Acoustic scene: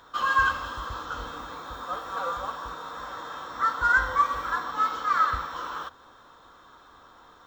park